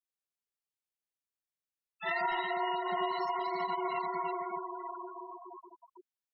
Ghost Scare Vintage
CONJURING
HORROR FX SPOOKY CREEPY AMBIENCE
Just send me a link of your work would love to see them :)
Horror, Effect, FX, Creepy, Sound, Scare, Fantasy, Spooky, Piano, Scary, Jump, Eerie, Ambience, Ghost, Atmosphere